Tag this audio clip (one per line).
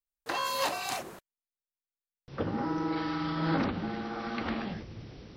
burning-CDs
CD
CD-ROM
computer
computer-sounds
device
Linux
PC
Windows